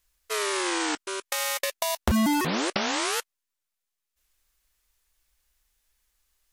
Little soundeffect which reminds of old videogame sounds.
8bit, arcade, frequency, game, machine, robot, shift, synthesizer